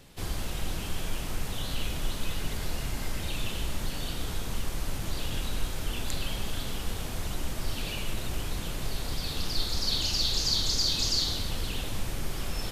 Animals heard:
Black-throated Green Warbler, Ovenbird, Red-eyed Vireo